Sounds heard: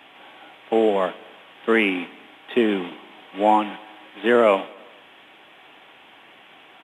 male speech and man speaking, speech, human voice